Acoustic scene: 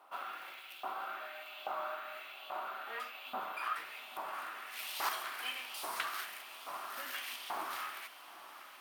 elevator